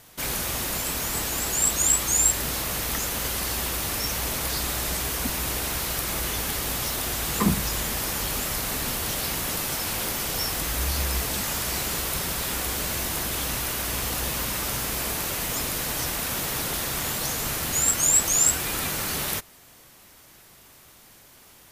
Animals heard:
Red-cheeked Cordonbleu